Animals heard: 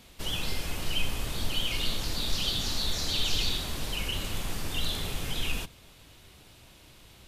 Ovenbird, Red-eyed Vireo